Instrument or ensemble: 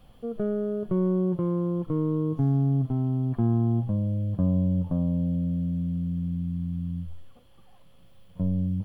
electric guitar